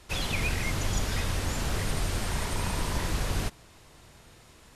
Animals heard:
Buff-throated Saltator